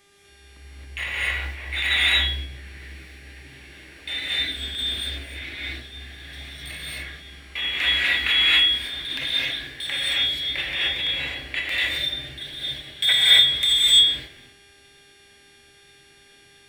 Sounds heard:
cutlery dishes